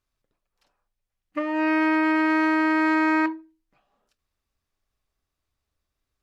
Part of the Good-sounds dataset of monophonic instrumental sounds.
instrument::sax_baritone
note::F#
octave::2
midi note::30
good-sounds-id::5301